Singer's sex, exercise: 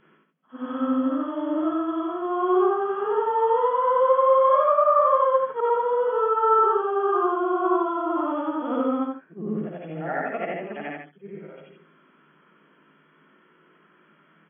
female, scales